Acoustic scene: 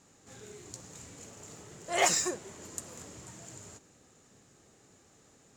residential area